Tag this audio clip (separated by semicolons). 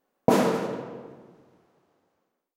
hit; metal